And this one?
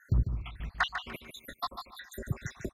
Drumloop - Classic Breakbeat 3 - Funky Drummer (90 BPM)
The classic funky drummer beat, originally made by Clyde Stubblefield for James Brown, at 90 BPM... just that.
Exported from HammerHead Rhythm Station.